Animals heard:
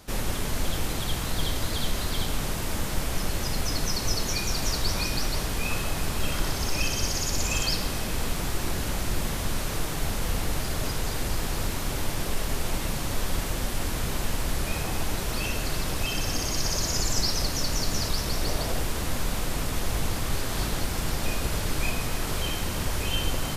American Robin, Nashville Warbler, Northern Parula, Ovenbird